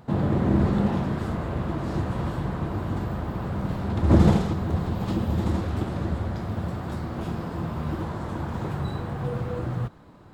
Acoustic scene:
bus